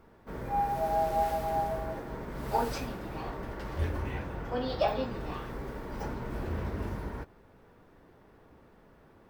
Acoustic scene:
elevator